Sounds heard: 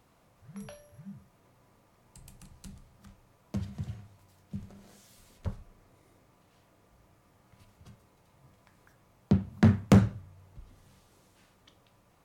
keyboard typing, phone ringing